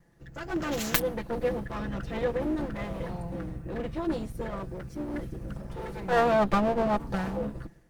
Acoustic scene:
car